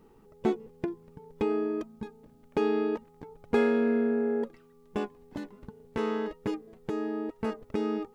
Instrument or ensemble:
acoustic guitar